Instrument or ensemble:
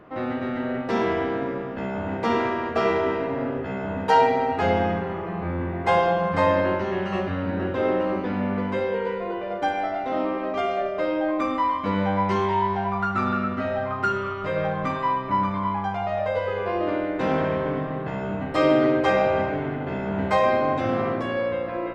solo piano